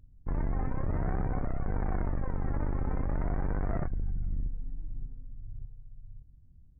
THE REAL VIRUS 12 - FUZZBAZZPHLANGE -C0
This is a fuzzy bass sound with some flanging. All done on my Virus TI. Sequencing done within Cubase 5, audio editing within Wavelab 6.
bass, flange, lead, multisample